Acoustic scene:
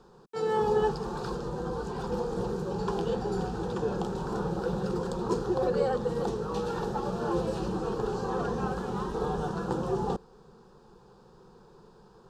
crowded indoor